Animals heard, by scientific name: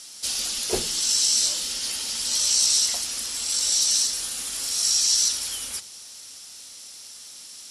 Neotibicen robinsonianus